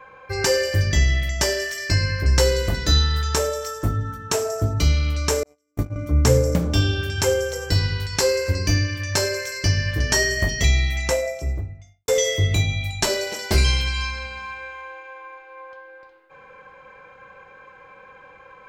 A tropical cruise through the Bahamas. Give a hand for Betty & the band, playing every evening 5 - 8 in the sunset bar.
Although, I'm always interested in hearing new projects using this sample!
music, pacific, wave, double-bass, marimba, smooth, drums, chill, background, island, sound, guitar, mellow, loop, tropical, beach